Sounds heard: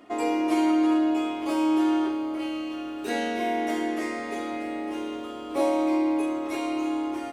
harp, musical instrument, music